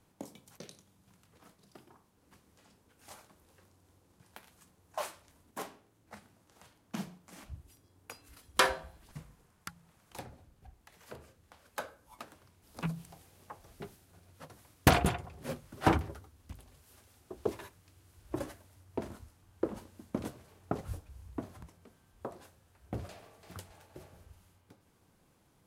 Ascending to the second floor in my grandmother's barn. Assortment of thumps and squeaks, including a horribly loud, squeaky pulley and a pedal-operated flywheel thing, and some good footsteps going up and down a wooden staircase.